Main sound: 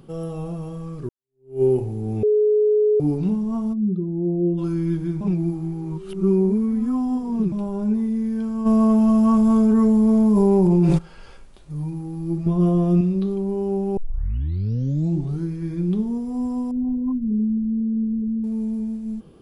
singing